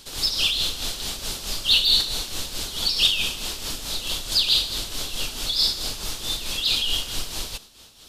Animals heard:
Red-eyed Vireo